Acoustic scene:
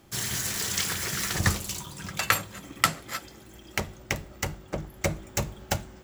kitchen